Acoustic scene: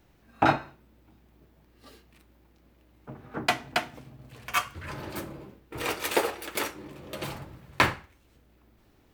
kitchen